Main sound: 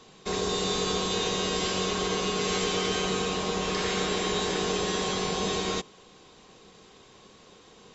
pump